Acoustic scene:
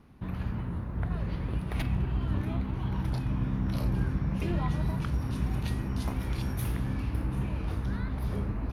park